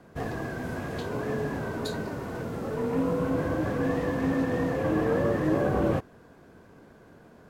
Wind Whistling Window Frame
I recorded the sound of wind whistling in a frame of our window on a windy day.
Window is located on the lodgia (windowed balcony).
Howling-Window-Frame, Weather, Whistling, Wind